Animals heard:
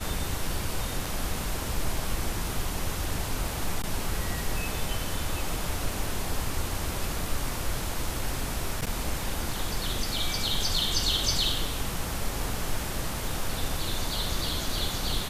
Hermit Thrush, Ovenbird